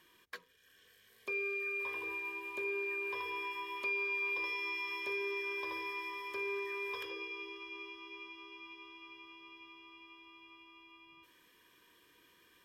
Antique table clock (probably early 20th century) chiming five times.
antique, chimes, clock, five, hour, o, pendulum, time